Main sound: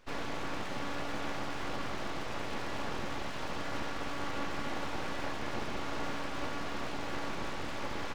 fan